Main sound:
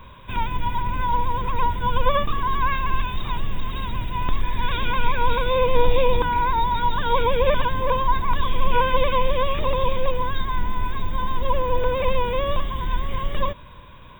mosquito